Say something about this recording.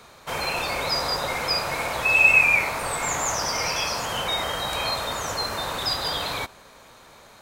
Forest environment: Lots of birds and some village sounds in the background.